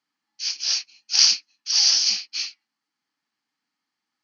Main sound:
sniff